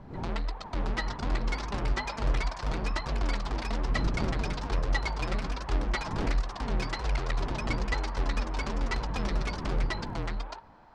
Zero Loop 6 - 120bpm
Distorted, Loop, Percussion, Zero